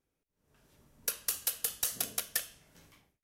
mySound SPS Semra
Sounds from objects that are beloved to the participant pupils at the Santa Anna school, Barcelona. The source of the sounds has to be guessed.
CityRings, Ghent, mySoundSemra, Stadspoortschool